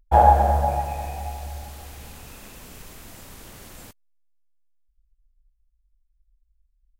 A couple of IR from a field recording at Carnarvon Gorge Amphitheatre, a very subtle sandstone acoustic, not a big reverb, but warms up a flute nicely....this place is an ancient aboriginal initiation site